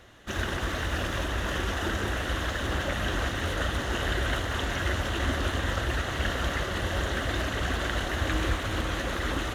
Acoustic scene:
park